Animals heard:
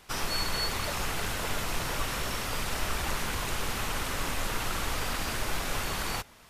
Black-throated Green Warbler